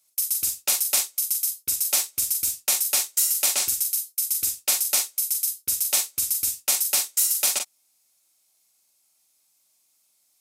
120bpm drum loop
just a short drum loop :)
drum, loop, synthesizer, dubstep, drums, 120bpm